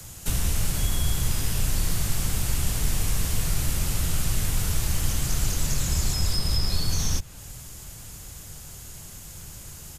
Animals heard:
Black-throated Green Warbler, Blackburnian Warbler, Hermit Thrush, Ovenbird